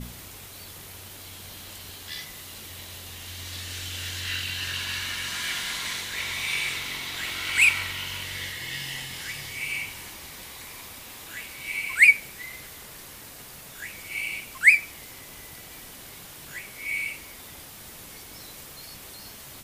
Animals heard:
Slate-colored Boubou